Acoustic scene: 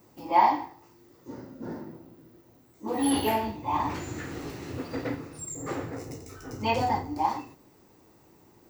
elevator